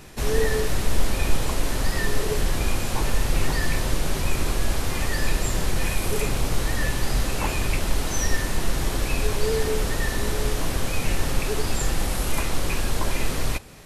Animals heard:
White-tipped Dove, Yellow-backed Oriole